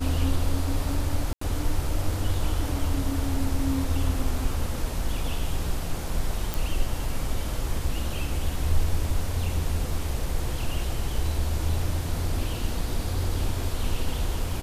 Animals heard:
Red-eyed Vireo